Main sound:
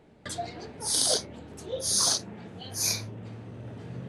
sniff